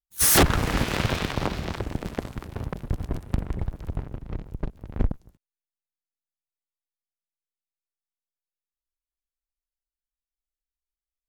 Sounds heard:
explosion